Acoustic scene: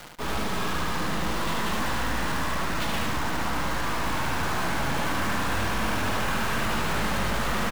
street